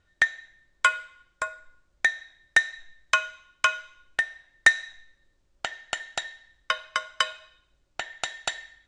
Kitchen Pot 02
This recording is from a range of SFX I recorded for a piece of music I composed using only stuff that I found in my kitchen.
Recorded using a Roland R-26 portable recorder.
Kitchen, Percussion, Cooking, Indoors, Home, Household, Foley, House